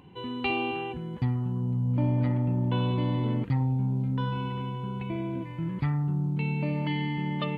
Guitar song
guitar, improvisation, matheus